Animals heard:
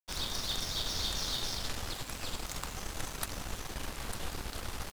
Black-and-white Warbler, Ovenbird